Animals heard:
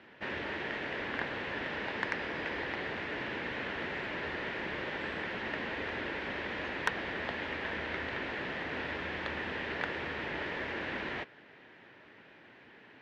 Yellow-rumped Warbler